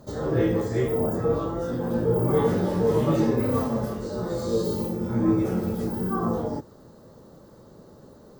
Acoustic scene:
crowded indoor